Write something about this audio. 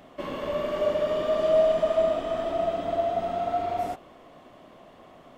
A regional train taking off from Malmö Central Station in Malmö, Sweden.
station, Train, subway, ambience, takeoff, foley